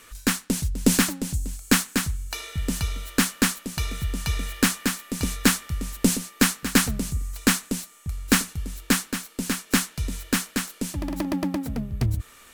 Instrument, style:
drum kit, latin